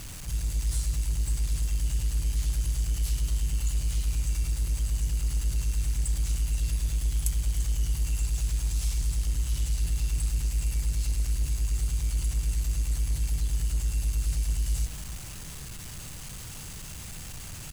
refrigerator song
The coolant part of the fridge in my apartment occasionally makes these high-pitched-jingly-water sounds.
field-recording, fridge, noise